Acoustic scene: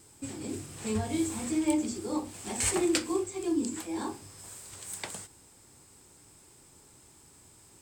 elevator